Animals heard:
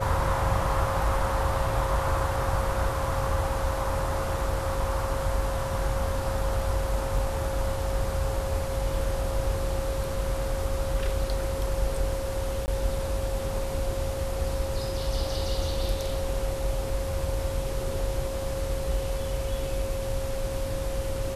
Northern Waterthrush